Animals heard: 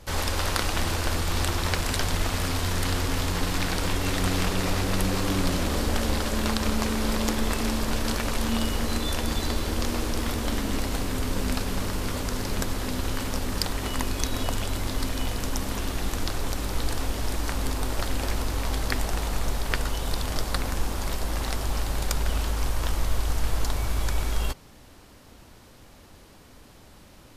Hermit Thrush